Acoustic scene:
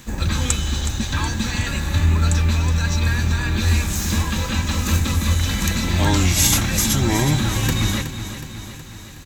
car